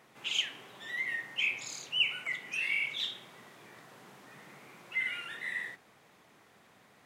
Pre-dawn birdsong and cars in the distance in backyard - Victoria, Australia. Use with care - some breathing and movement noise